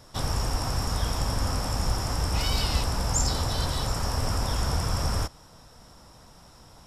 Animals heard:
Black-capped Chickadee, Gray Catbird